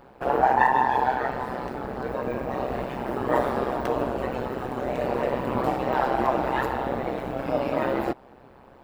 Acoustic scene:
cafe